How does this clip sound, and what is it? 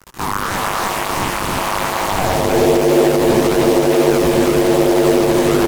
ECU-(A-XX)46
Cold, Qos, Fraser, Weather